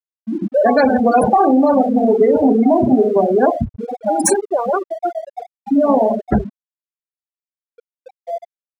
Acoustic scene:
crowded indoor